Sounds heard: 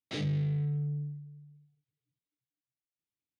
guitar, plucked string instrument, musical instrument, music